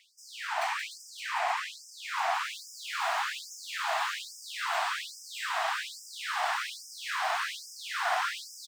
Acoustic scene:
subway station